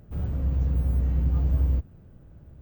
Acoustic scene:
bus